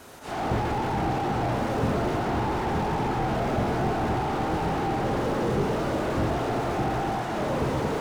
Old wind machine // Vanha tuulikone
Aeoliphone, manual, sound of wind when rotating a wooden cylinder against canvas causing friction, interior.
Tuulen ääntä tuulikoneella. Puista sylinteriä pyöritetään kangasta vasten, mistä syntyy kitkaa ja hankausta. Myös puisen telineen ääntä.
Tämä tuulikone on hankittu Yleen jo yhtiön varhaisvuosina. Markus Rautio oli hankkeessa aktiivinen toimija. Laitteessa on puinen kehikko, rimoista tehty sylinteri, joka pyöritettäessä hankaa ympäröivää kangasta. Tästä syntyy tuulta kuvaava ääni. Laite on lahjoitettu kuluneena Radio ja TV-museo Mastolaan.
Place/paikka: Suomi / Finland / Helsinki / Yle
Date/Aika: 2017
Instrument, Aeoliphone, Wind-machine, Tuuli, Wind, Tehosteet, Tuulikone, Kitka, Friction-idiophone, Yle, Friction, Suomi, Yleisradio, Soundfx, Hankaus, Finnish-Broadcasting-Company, Instrumentti